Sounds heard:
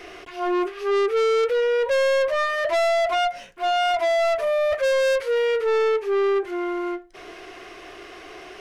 wind instrument and woodwind instrument, musical instrument, music